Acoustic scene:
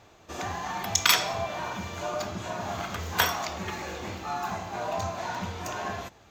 restaurant